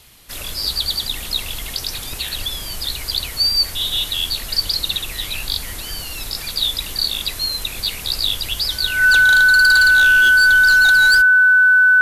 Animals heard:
Eurasian Skylark